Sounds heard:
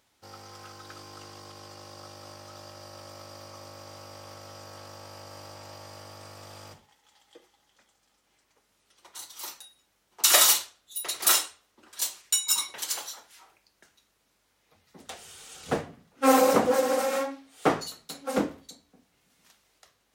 coffee machine, cutlery dishes